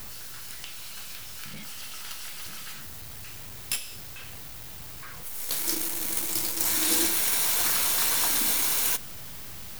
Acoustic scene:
restroom